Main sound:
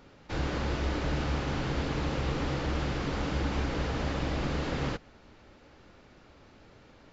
fan